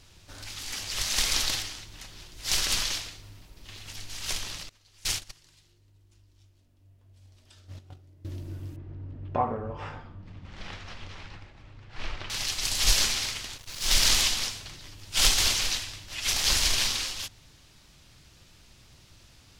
HOT SIGNAL.Leaf sounds I recorded with an AKG c3000. With background noise, but not really noticeable when played at lower levels.When soft (try that), the sounds are pretty subtle.
shrubbery, noise, bush, bushes